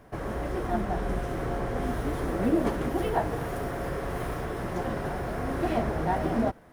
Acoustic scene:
subway